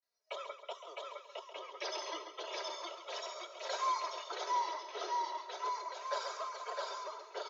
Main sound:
cough